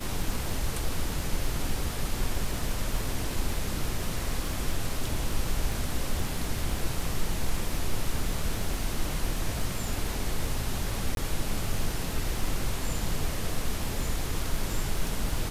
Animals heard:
Brown Creeper